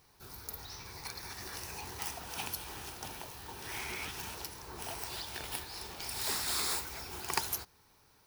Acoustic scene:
park